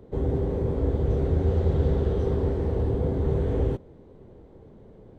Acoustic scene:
bus